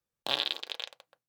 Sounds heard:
fart